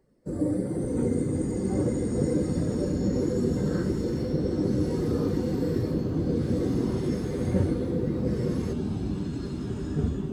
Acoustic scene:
subway